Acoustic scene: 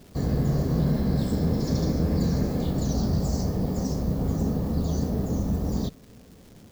residential area